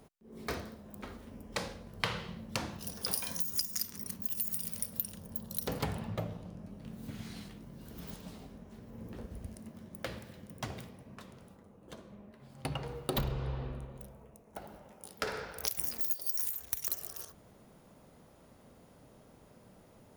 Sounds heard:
door open close, footsteps, keychain